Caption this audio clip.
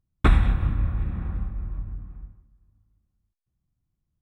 cannon - afar mortar recording - microphone Neumann KMS 105
cannon, battle